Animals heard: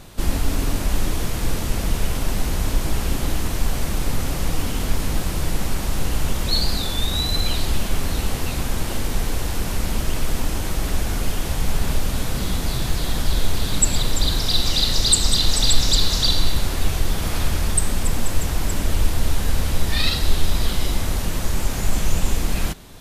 Black-and-white Warbler, Eastern Wood pewee, Ovenbird, Unknown, Veery